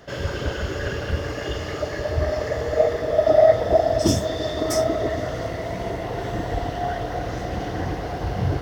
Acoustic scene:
subway